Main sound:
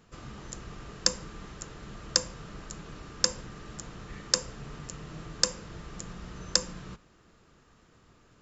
valve